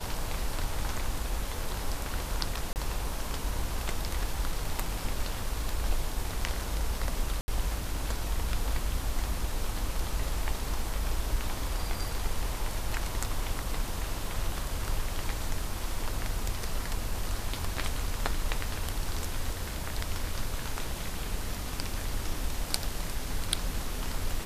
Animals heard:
Black-throated Green Warbler